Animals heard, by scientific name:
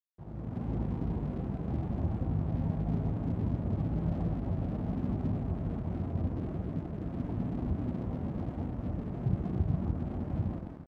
Cicada barbara